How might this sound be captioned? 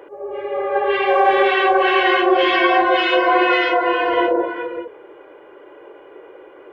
Melting Drain
Great melting sound effect or even used as a Nightmare Siren.
80s, 90s, Drain, Effects, Horror, Nightmare, Sci-Fi, SFX, Siren, Sound-Effect, Synthetic